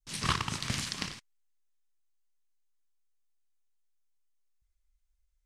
eaten paper
short and little effected sound of crunched paper
crunchy, folding, paper